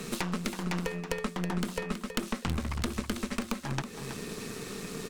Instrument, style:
drum kit, funk